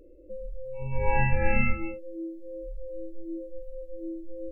Wobbling soundscape
I genuinely can't think of anything to say to describe this sound....It's a weird synth noise.....
converted-bitmaps, creepy, electronic, experimental, glass, soundscape, synth, weird, wobble, wobbling